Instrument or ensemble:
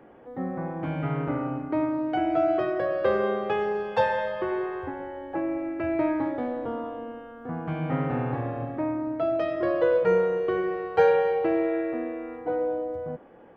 solo piano